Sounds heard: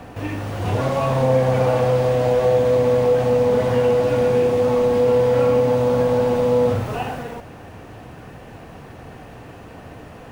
race car and auto racing, accelerating and revving and vroom, car, motor vehicle (road), vehicle, engine